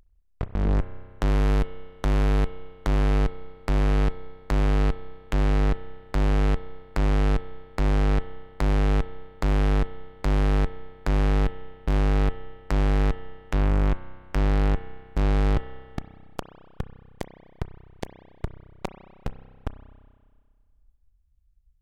EM magnetic valve05
electromagnetic scan of a magnetic valve - on and off like a techno bassline. sounds a lot like synthesized sound.
electromagnetc, electronic, pulse, scan, synthesizer, valve